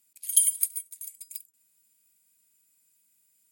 Keys Jingling 1 3
Sound, Jingle, Design, Jingling, Recording, Real, Door, Key, Keys, Lock, Rattle, Foley